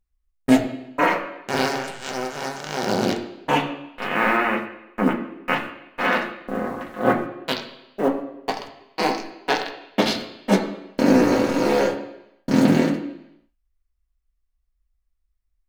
High quality studio Fart sample. From the Ultimate Fart Series. Check out the comination samples.